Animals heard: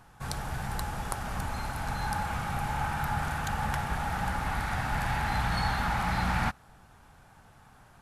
Blue Jay